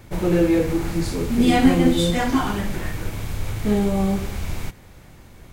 Living Room Ambients With Voices
Living Room Ambience recorded with A ZOOM H6 for a The Open Window Sound Design Project, includes Afrikaans Voices on a Windy night.
Environment, Ambience, Residential, OWI